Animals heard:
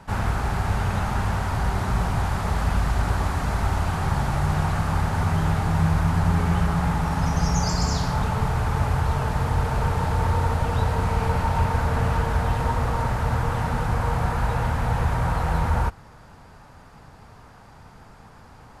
Chestnut-sided Warbler